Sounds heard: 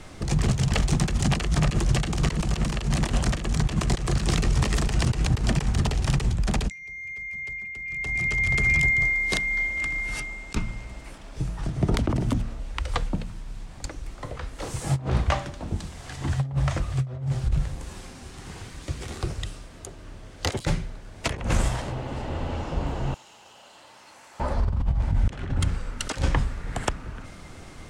keyboard typing, phone ringing, window open close